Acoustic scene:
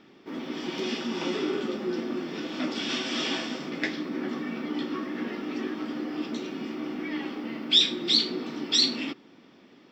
park